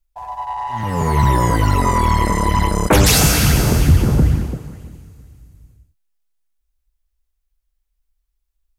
HITS & DRONES 25
broadcasting, Fx, Sound